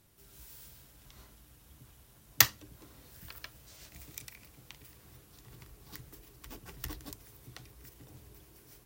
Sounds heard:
light switch